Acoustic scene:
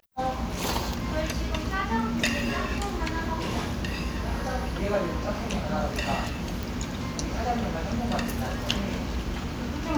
restaurant